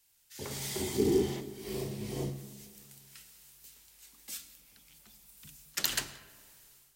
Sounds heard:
window open close